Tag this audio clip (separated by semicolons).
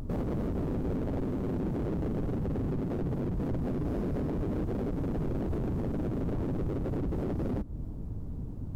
motor; norway